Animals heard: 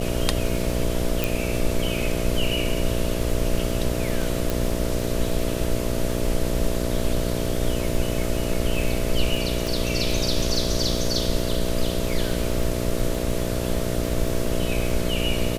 American Robin, Ovenbird, Veery